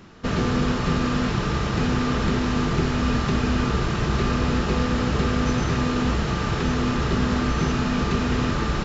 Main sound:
slide rail